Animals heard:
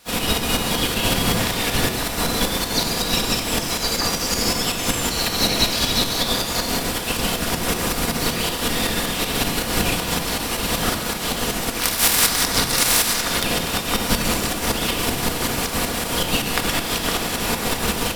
Eastern Wood pewee, Hermit Thrush, Red-eyed Vireo, Winter Wren